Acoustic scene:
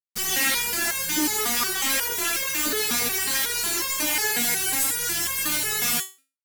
restroom